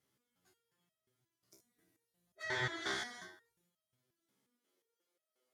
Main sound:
sigh